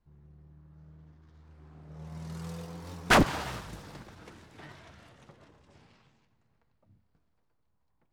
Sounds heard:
car, motor vehicle (road), vehicle